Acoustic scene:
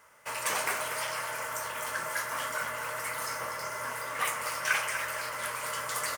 restroom